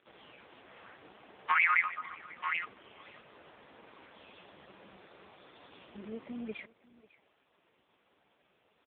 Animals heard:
Black-throated Blue Warbler, Eastern Chipmunk